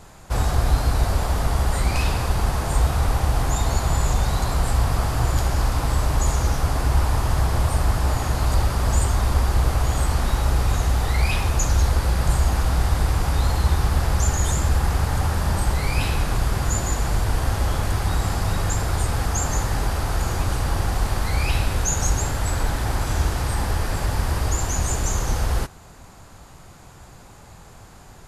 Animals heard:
Black-capped Chickadee, Great Crested Flycatcher